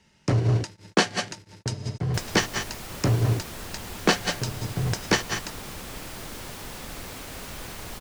DnB Shy Beat
A beat made in Logic Pro 9 using Apple Loops and a bunch of effects and other fun stuff, Enjoy!